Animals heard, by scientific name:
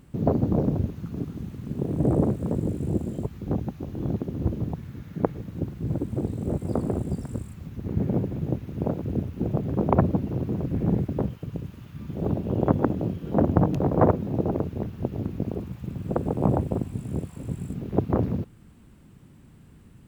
Tettigonia cantans